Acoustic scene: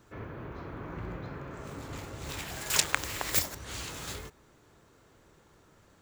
park